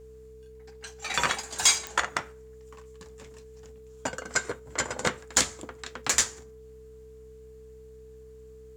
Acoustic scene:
kitchen